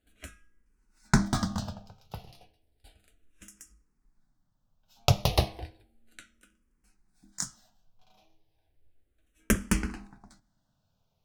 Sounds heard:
thump and thud